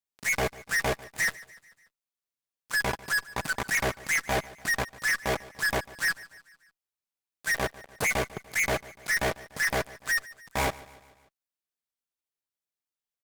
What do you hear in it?
Air pump Manual Quacks 01
Manual pump. Air release.
field-recording, quacks